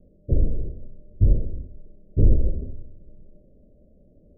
Crockery Shaker 01a x3
All of the crockery being shaken by builders (with sledgehammers) demolishing an old conservatory next door.